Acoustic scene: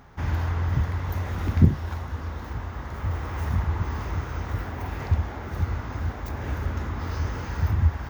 park